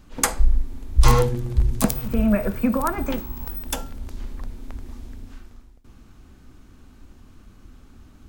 TV, CRT, turning on off, static, click (2012)
Television, click and static turning on an off of CRT TV. Sony M10. 2012.
click, crt, static, television, TV